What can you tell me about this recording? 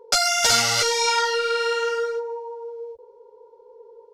Live Dry Oddigy Guitar 13 OS
live, grit, distorted, guitars, bitcrush, free, bass